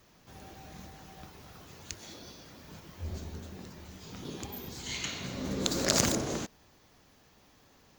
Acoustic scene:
elevator